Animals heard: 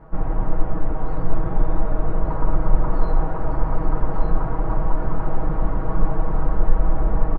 Black-throated Blue Warbler, Eastern Wood pewee, Red Squirrel, Yellow-bellied Sapsucker